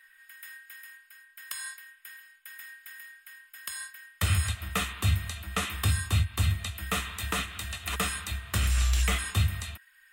cavatt beat 111 BPM M
A beat to shop up and use in numbers of ways. Loops fine in 111 BPM. Made with my DAW and samples, nothing to original I guess.
break, bass, triangle, beat